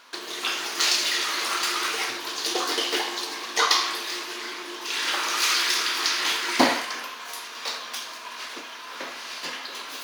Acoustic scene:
restroom